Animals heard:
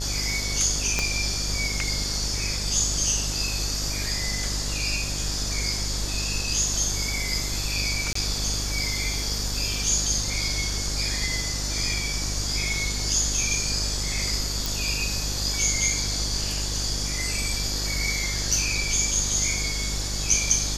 Amazonian Barred-Woodcreeper, Hauxwell's Thrush, unidentified bird